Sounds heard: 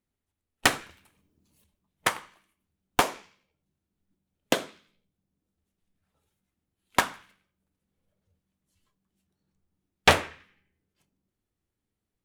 hands